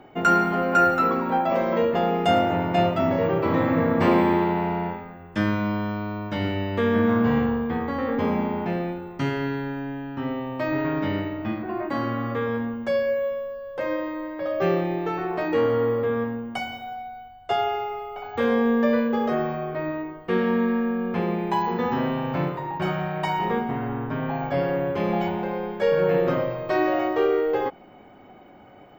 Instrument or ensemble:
solo piano